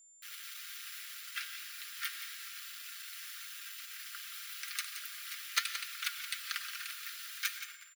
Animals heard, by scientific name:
Rhacocleis poneli